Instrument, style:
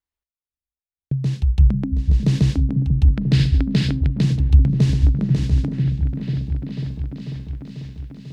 drum kit, pop